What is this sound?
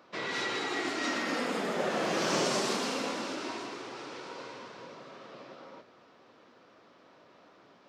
Recorded at Birmingham Airport on a very windy day.